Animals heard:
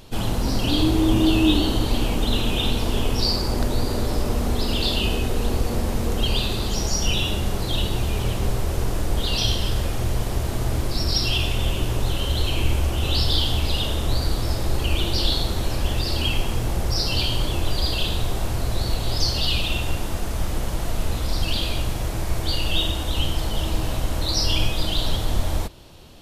Eastern Phoebe, Red-eyed Vireo, Scarlet Tanager